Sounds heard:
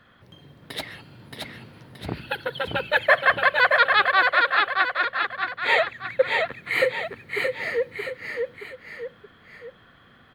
laughter, human voice